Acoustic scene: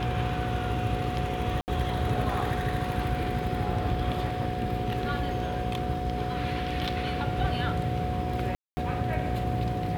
residential area